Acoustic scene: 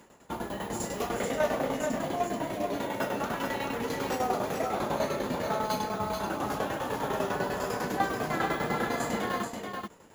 cafe